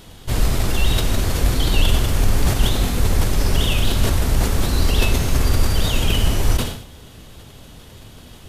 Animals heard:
Black-throated Green Warbler, Red-eyed Vireo